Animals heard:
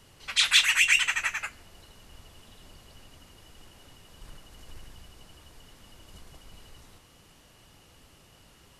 Black-headed Saltator